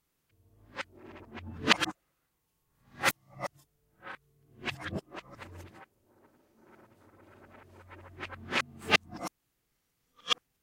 various mysterious noises made with wire iron pieces. Sennheiser MKH60 + MKH30 into Shure FP24, PCM M10 recorder
creepy, fantastic, ghostly, horror, metal, poltergeist, processed, scary